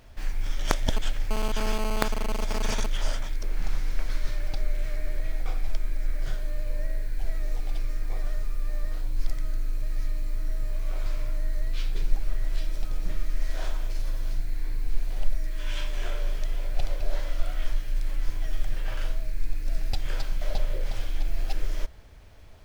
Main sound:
mosquito